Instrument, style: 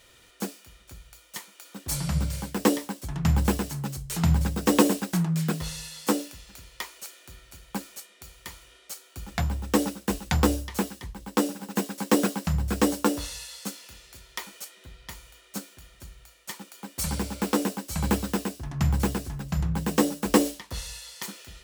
drum kit, latin